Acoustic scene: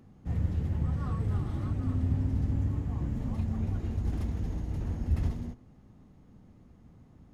bus